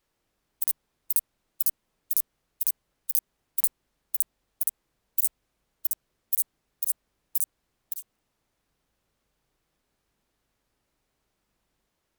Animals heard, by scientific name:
Thyreonotus corsicus